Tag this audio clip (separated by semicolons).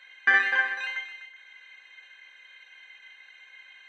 game; intro; sfx